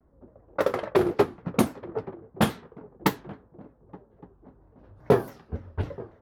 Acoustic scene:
kitchen